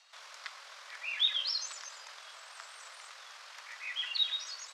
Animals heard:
Black-throated Green Warbler, Blackburnian Warbler, Swainson's Thrush